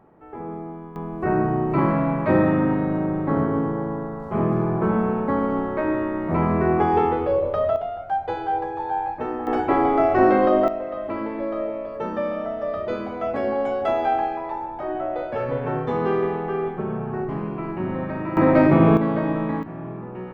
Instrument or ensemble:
solo piano